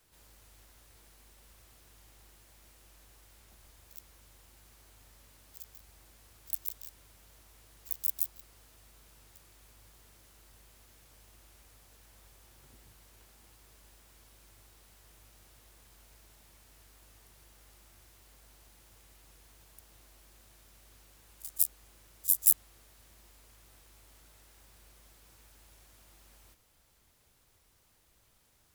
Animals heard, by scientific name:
Chorthippus vagans